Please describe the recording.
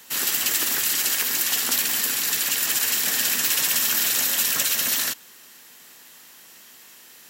Sink - running water.